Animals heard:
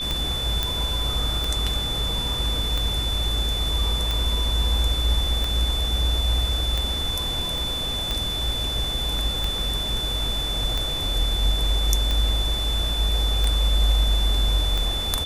Canada Goose